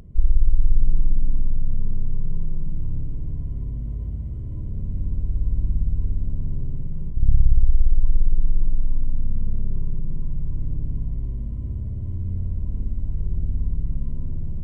LOW DRONE 004
background, ambience, drone